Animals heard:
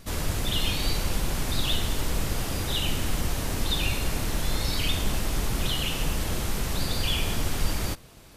Black-throated Green Warbler, Hermit Thrush, Red-eyed Vireo